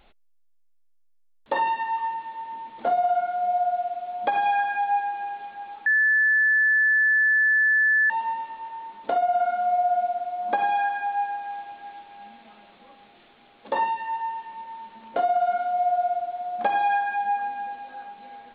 piano vell montseny3 P8170245 29-10-2010
the same than old piano 2 but with higher notes. Sometimes appears faint noises of people and a dog...
montseny3, old, piano